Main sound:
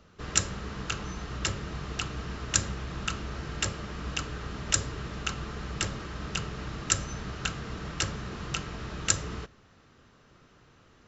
valve